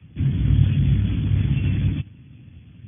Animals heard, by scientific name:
Poecilimon chopardi